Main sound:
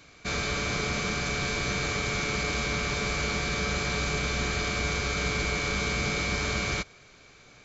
pump